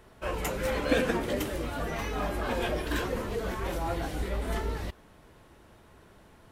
Background Noises - This is the sound of background noise in a restaurant.